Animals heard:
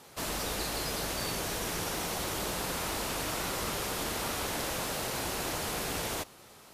Winter Wren